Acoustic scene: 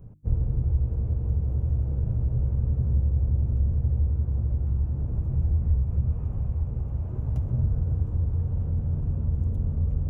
car